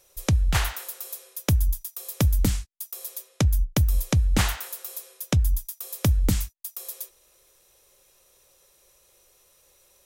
On Rd loop 9
A slow paced loops that can be used with hip-hip or dub step perhaps?
dub-step, hip-hop, On-Rd, On-road, slow, snare